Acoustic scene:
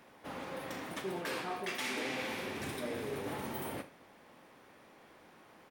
subway station